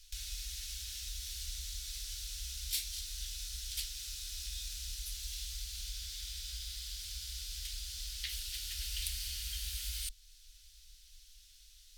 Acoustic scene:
subway